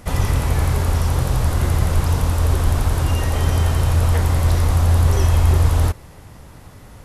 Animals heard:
Eastern Kingbird